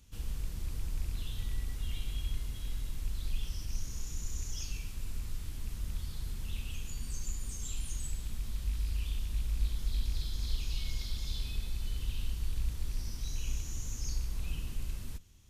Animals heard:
Blackburnian Warbler, Hermit Thrush, Northern Parula, Ovenbird, Red-breasted Nuthatch, Red-eyed Vireo